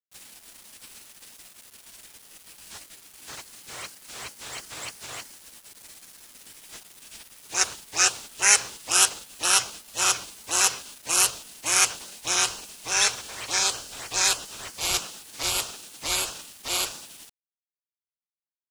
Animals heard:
Mallard, Northern Cardinal